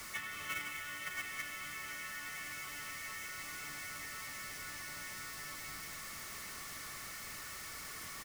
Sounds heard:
musical instrument, music